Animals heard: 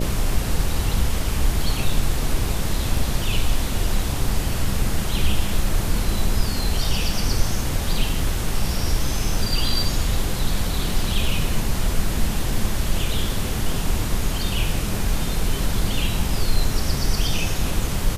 Black-throated Blue Warbler, Black-throated Green Warbler, Red-eyed Vireo